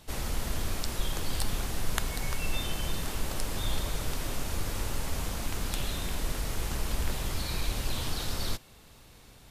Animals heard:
Blue-headed Vireo, Hermit Thrush, Ovenbird